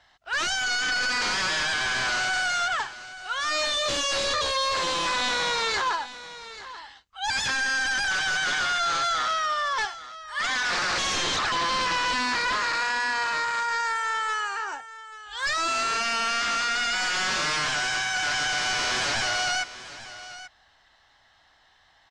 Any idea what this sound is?
Evil/dark/painful. dying scream
hurt, female